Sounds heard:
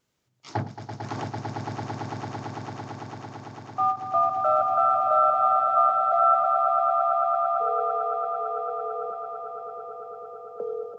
phone ringing, window open close